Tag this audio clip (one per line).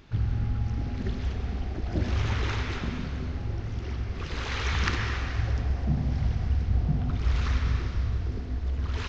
wind
water
atmosphere
field-recording
ambient
soundscape
ambience
weather
nature